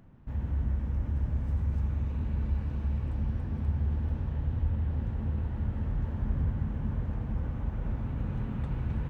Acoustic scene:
car